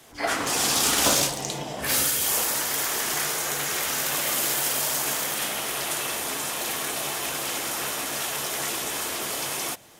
turning on shower